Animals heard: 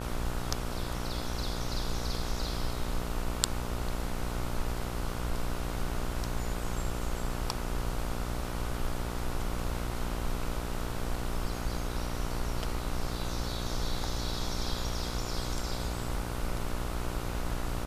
Blackburnian Warbler, Ovenbird